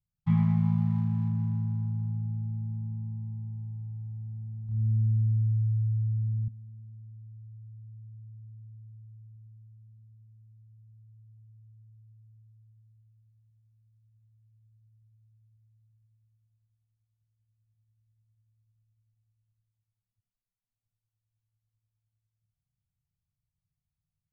A7th up
Standard open A Major 7th chord. The same as A Major except the G (3rd) string which has the 1st fret held. Up strum. If any of these samples have any errors or faults, please tell me.
7th, acoustic, chords, clean, guitar, nylon-guitar, open-chords